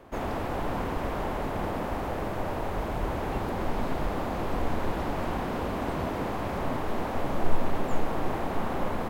Captured in a small she-oak forest on the edge of Pink Lakes, a salt lake in Murray Sunset National Park , Victoria Australia. The wind sings beautifully through these trees.
Recorded with a MS set up using a Sennheiser 416 paired with Sennheiser Mkh-70 into a Zoom H4n. I then synced this up with another recording from a different position using a Zoom 4n.